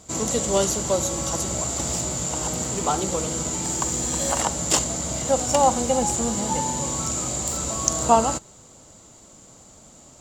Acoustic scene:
cafe